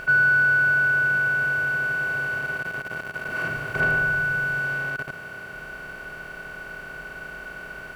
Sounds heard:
keyboard (musical), musical instrument, music